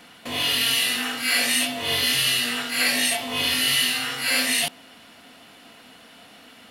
Grained Pans 001A(Loop)
You can rarely go wrong with granular processing.I have taken some percussion sounds from hitting pots and pans and put them through a granulator VST plug in (KTG Granulator).This sound was a cut from a larger file that I edited to make it loopable.
harsh, high-pitched, clank, metallic-drone, pot, pan, metal, processed, loopable, pots, loop, looped, drone, granular, granulated, pans, kitchen, metallic, percussion